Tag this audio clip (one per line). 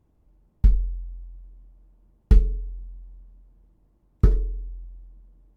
office
plastic-bottle
coller
water-cooler-bottle
office-cooler
boom